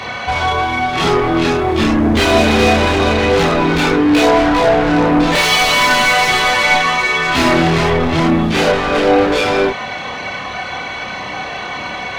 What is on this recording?
Harmonic Floating 5ths
Processed harmonics with floating 5ths. Recorded with a Fender (American made) Stratocaster with noiseless pickups, through a DigiTech GSP2101 Pro Artist tube processor.